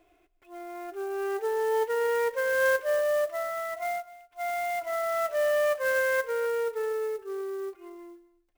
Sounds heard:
wind instrument and woodwind instrument, musical instrument, music